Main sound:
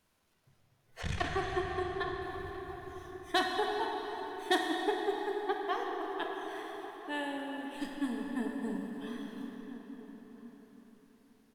laughter